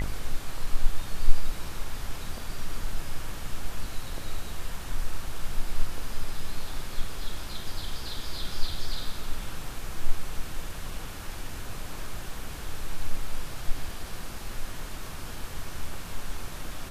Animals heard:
Black-throated Green Warbler, Ovenbird, Unknown Mammal